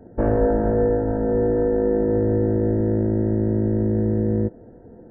creepy ambient 2
ambient, anxious, creepy, loop, nightmare, scary, sinister, spooky, suspense, terrifying, terror, thrill, weird